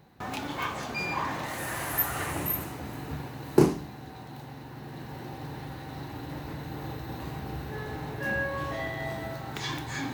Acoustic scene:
elevator